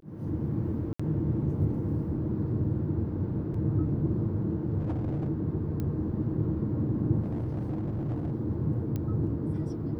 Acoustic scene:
car